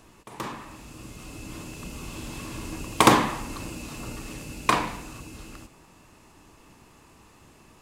I use a computer mouse and drag it and drop it on a desk.
computer, mouse, MTC500-M002-s13